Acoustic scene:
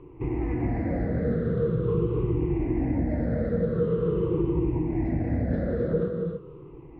subway